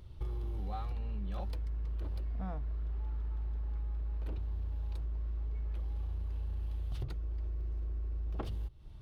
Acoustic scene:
car